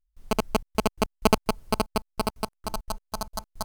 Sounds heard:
telephone, alarm